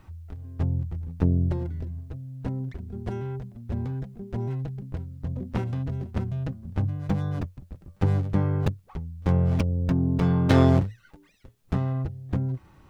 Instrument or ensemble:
acoustic guitar